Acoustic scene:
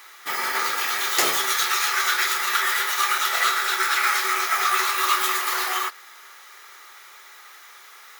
restroom